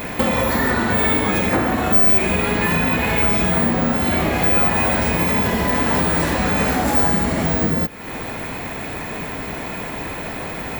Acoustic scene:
cafe